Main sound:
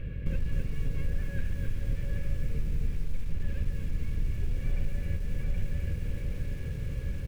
mosquito